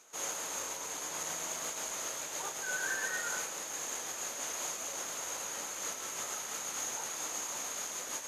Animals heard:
Long-tailed Manakin